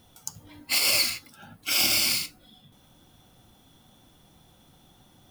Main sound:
sniff